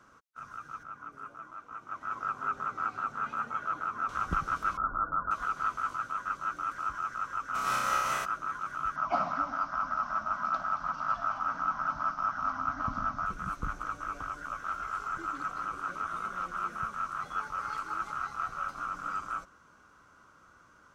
Recorded in Bangkok, Chiang Mai, KaPhangan, Thathon, Mae Salong ... with a microphone on minidisc
temples, street, machines, thailand